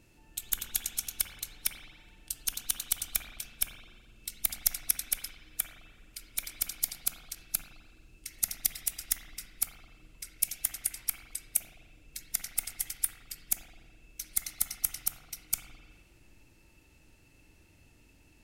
Edwards Hands
A snapping jolly scissor who is just trying to make it in the world. One snipping job at a time.